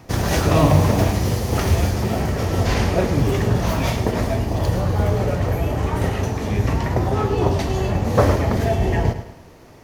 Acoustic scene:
crowded indoor